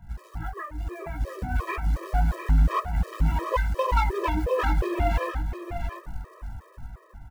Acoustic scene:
park